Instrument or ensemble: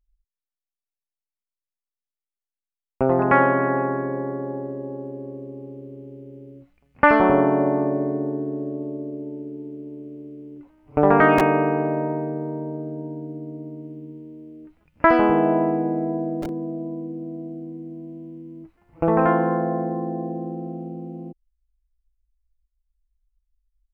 electric guitar